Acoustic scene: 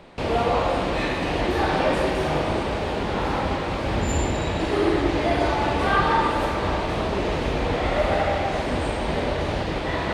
subway station